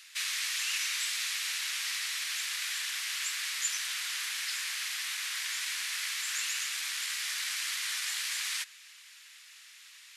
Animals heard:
Black-capped Chickadee, unidentified bird